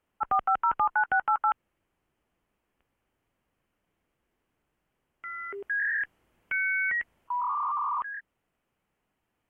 Recorded direct from my laptop when I used to use a dial-up connection. This sound represented many, many lost hours.
computer, modem, electronic, telephony, vintage, bleeps